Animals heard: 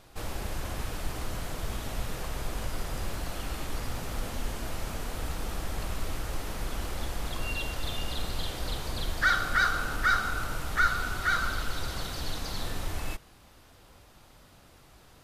American Crow, Hermit Thrush, Ovenbird